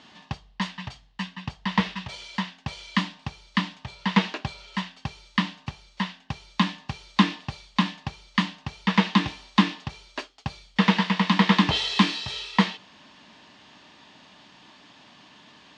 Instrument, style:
drum kit, rock